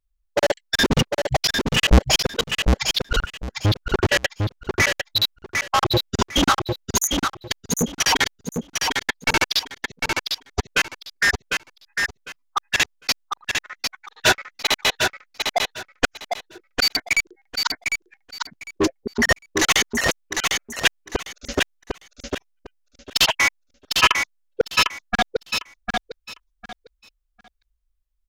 Video codec audio glitches
Audio glitches of a video conversion from mkv to mpg file.
errors, glitches, noises